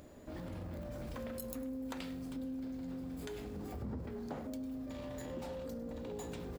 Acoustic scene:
restaurant